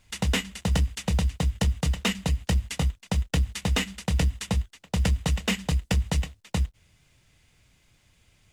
This was a loop I chopped up in Garageband. I don't have a beat slicer so I reduced the loop to its individual hits by zooming in and rearranging it. Then the loop was doubled and different effects applied to mangle it beyond recognition.